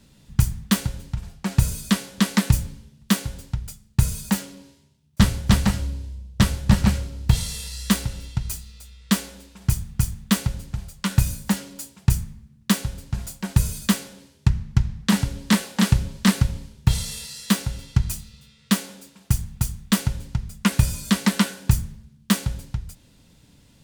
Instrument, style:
drum kit, funk